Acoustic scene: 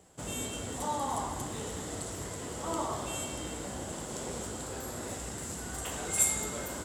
subway station